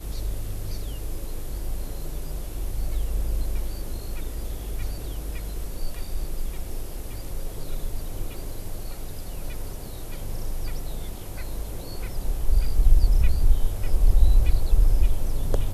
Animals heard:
Erckel's Francolin, Eurasian Skylark, Hawaii Amakihi